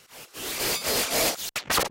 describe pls
an angry synthesized dog and cat going at it.
TwEak the Mods
glitch, bass, synth, beats, acid, leftfield